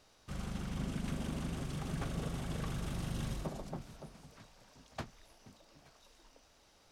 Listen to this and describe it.
Thailand longboat rattly motor on board false start, then start, drive at various speeds, shut off LEFT SIDE OFFMIC RIGHT SIDE ONMIC
boat, field-recording, longboat, motor, onboard, Thailand